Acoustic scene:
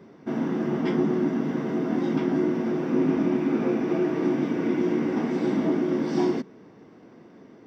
subway